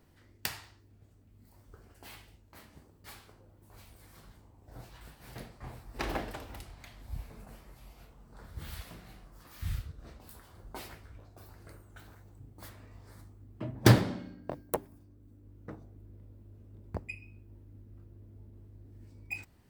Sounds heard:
footsteps, light switch, microwave, window open close